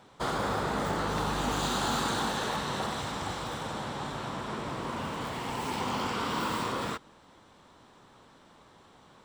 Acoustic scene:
street